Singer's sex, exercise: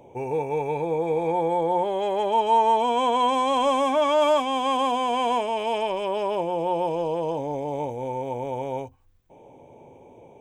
male, scales